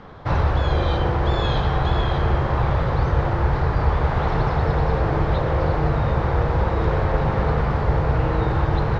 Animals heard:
Blue Jay